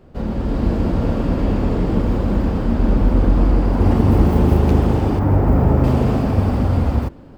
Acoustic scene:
residential area